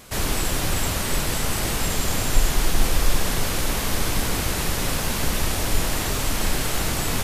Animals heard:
Golden-crowned Kinglet